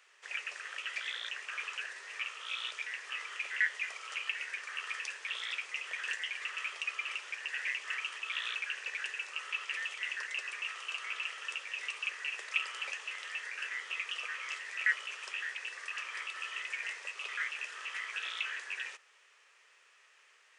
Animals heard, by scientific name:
Boana bischoffi, Scinax perereca, Sphaenorhynchus surdus